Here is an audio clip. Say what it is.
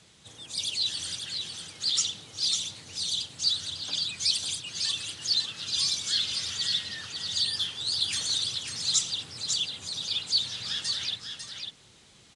20070228.starlings.sparrows
Starling calls and Common Sparrow chirps